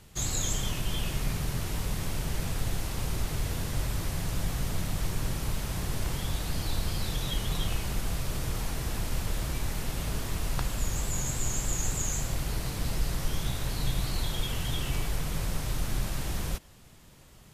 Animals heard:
Black-and-white Warbler, Veery